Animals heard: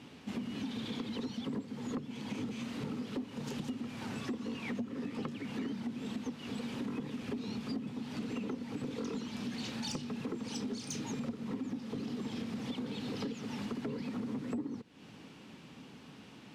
White-browed Sparrow-Weaver